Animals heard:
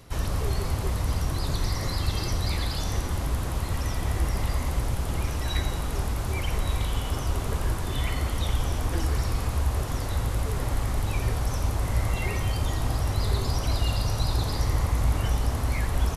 Common Yellowthroat, Gray Catbird